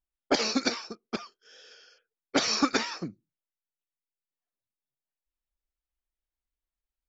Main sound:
cough